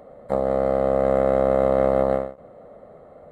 fagott classical wind
fagott, wind